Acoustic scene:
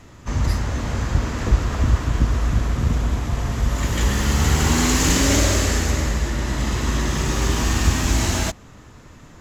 street